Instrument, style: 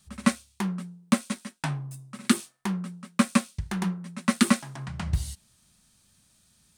drum kit, rock